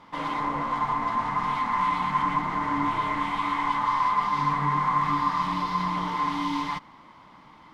a harsh tone texture